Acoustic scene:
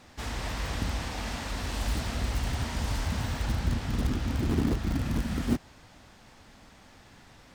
street